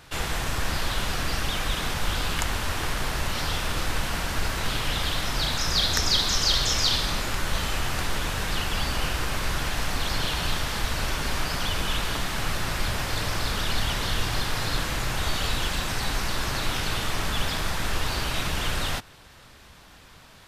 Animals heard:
Ovenbird, Red-eyed Vireo